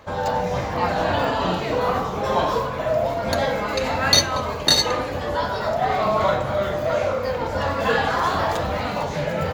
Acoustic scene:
crowded indoor